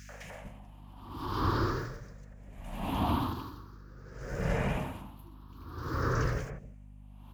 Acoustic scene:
residential area